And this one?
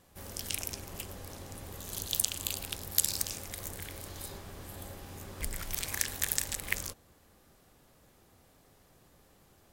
Slimy flesh
The sound of kneading a piece of raw meat in my hand. It was gross, but I like the results :)